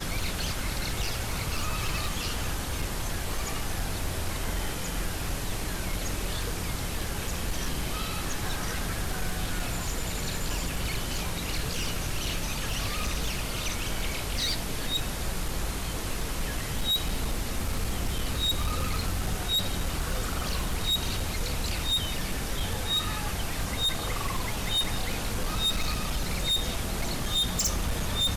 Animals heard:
Parrot-billed Sparrow, Pygmy Batis, Red-backed Scrub-Robin